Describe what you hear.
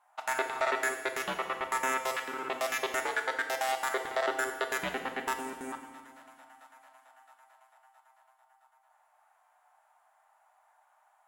hard trance synth line